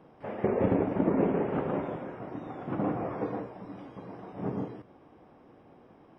Noise of thunder. The storm is coming.
field-recording, lightning, storm, thunder, thunder-storm, thunderstorm